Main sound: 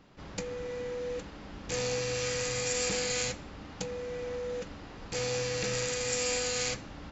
slide rail